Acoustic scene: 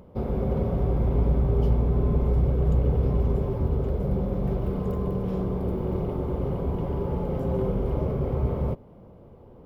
bus